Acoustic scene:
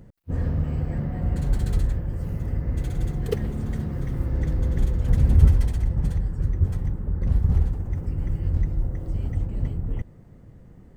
car